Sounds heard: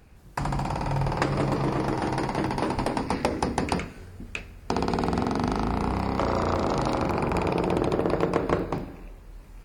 squeak, door, domestic sounds and home sounds